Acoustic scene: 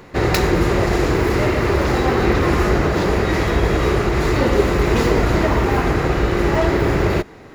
subway station